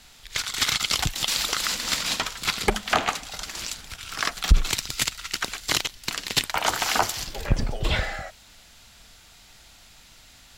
I recorded this sound back in 2002. Moving ice around with our arms. Some talking from my friend and I a little.
crunching, ice, sturring, mixing